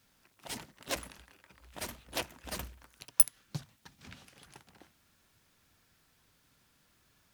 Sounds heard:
zipper (clothing), domestic sounds and home sounds